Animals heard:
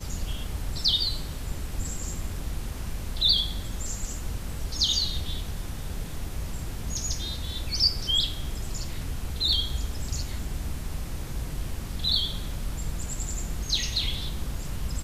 Black-capped Chickadee, Blue-headed Vireo